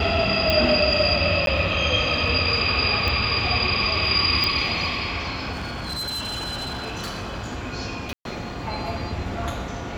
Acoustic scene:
subway station